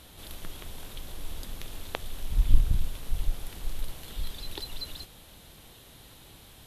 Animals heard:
Hawaii Amakihi